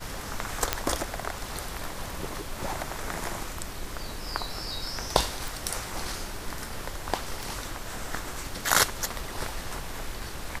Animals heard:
Black-throated Blue Warbler